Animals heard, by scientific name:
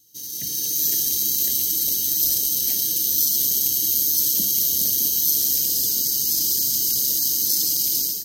Psaltoda claripennis